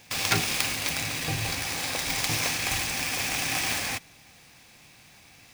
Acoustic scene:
kitchen